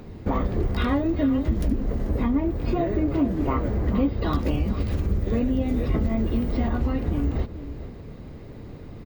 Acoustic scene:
bus